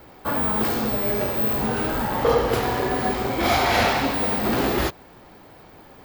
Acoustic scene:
cafe